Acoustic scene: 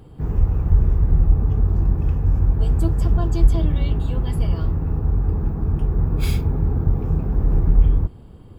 car